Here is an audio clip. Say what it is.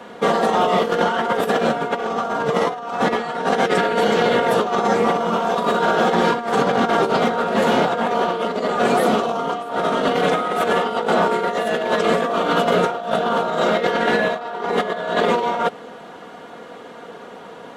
Buddhist Monks calling to prayer
At Labrang Monastery, in Xiahe, Northeast of Amdo province, in Tibet -after the Chinese occupation, the town, Xiahe, is now part of Gansu province-, at least 200 Buddhist monks make the call to prayer. You will hear around minute 1, and then after two more minutes, a particular howling. Because this is a ceremony open to the public, there are some voices around, mostly Mandarin speakers. Recorded in March 2017.
Asia, Buddha, Buddhism, Buddhist, Chant, China, Labrang, Monastery, monk, Monks, Religious, Tibet, Tibetan, Xiahe